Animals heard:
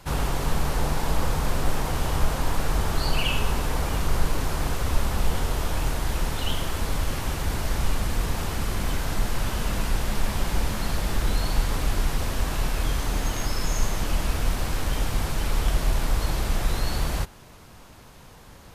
Black-throated Green Warbler, Eastern Wood pewee, Red-eyed Vireo